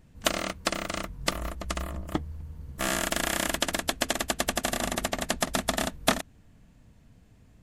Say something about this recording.
sonido de una silla crujiendo.